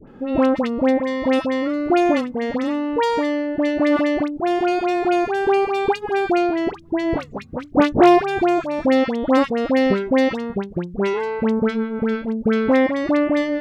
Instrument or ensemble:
acoustic guitar